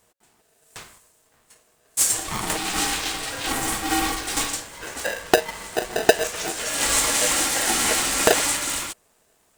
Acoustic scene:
restroom